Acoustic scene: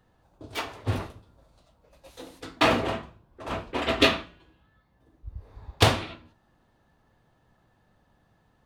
kitchen